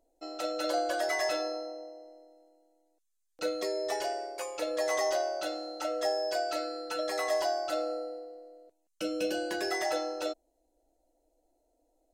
Jack in the box
Forward and backward.
pop-goes-the-weasel, toy